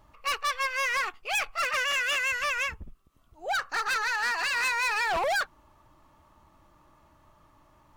Grito Espantapajaros Animacion
Animacion, Grito, Espantapajaros